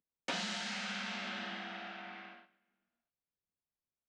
crash - china cymbal 1
Istanbul 18" Agop Signature China Cymbal (AGCH18-1012815P),
Audix Fusion F15 Cymbal Condenser Mic